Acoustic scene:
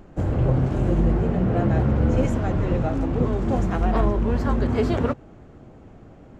bus